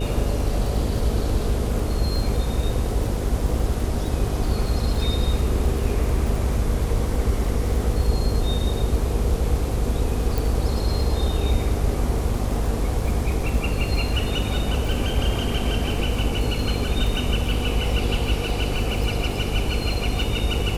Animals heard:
Black-capped Chickadee, Northern Flicker